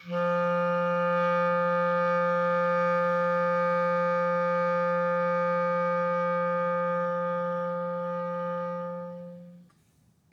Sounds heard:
wind instrument and woodwind instrument, musical instrument, music